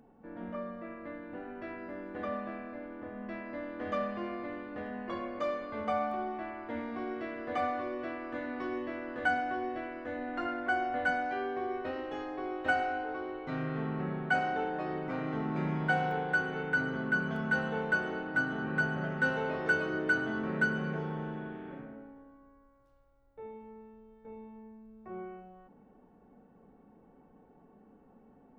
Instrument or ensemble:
solo piano